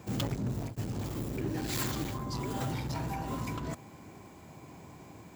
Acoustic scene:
car